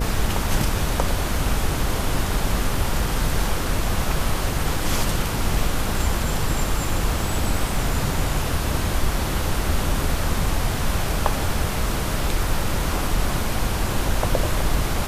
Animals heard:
Golden-crowned Kinglet